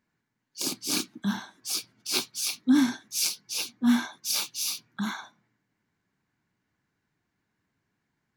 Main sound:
sniff